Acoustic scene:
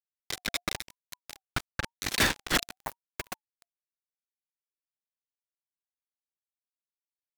kitchen